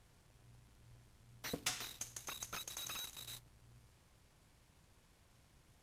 I wanted to record the sounds of shells hitting the ground for rifle or pistol audio. I took a .32 caliber shell and matching slug that I tweezed out of the wall in my old apartment after my stepdad had a bit too much wild turkey one night and decided to shoot up the living room. After removing the mushroomed slug I set about dropping it on the ceramic tile floor in front of the B-1 and UB802. There is no tempo that I know of before anyone complains about that as well.